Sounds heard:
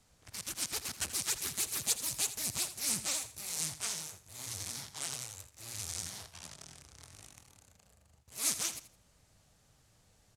zipper (clothing), domestic sounds and home sounds